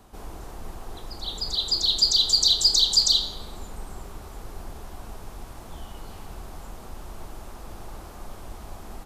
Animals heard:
Blackburnian Warbler, Blue-headed Vireo, Ovenbird